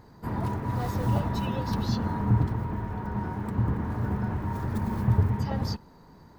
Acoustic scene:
car